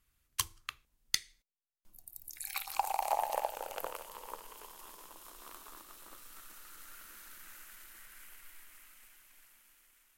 Opening can pouring
pouring, coke, pour, opening, open